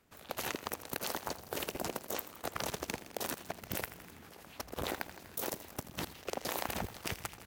Walking on icy gravel.
Crunchy, Field-Recording, Footsteps, Walking